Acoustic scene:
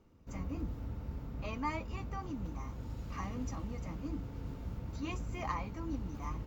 bus